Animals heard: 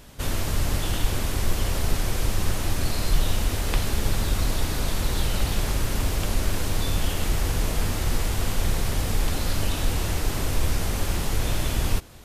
Ovenbird, Red-eyed Vireo